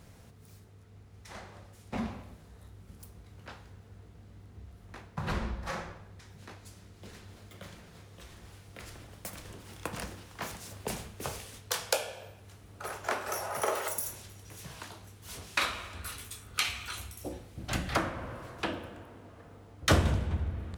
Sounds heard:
door open close, footsteps, keychain, light switch, window open close